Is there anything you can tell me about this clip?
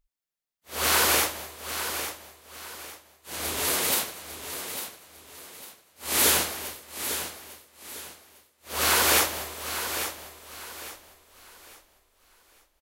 walking slipper fabric rhythm
hiking with slippery fabric coat
clothing, fabric, polyester, rhythmic, slippery